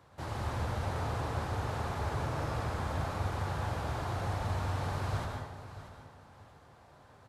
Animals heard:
Ovenbird, Red-winged Blackbird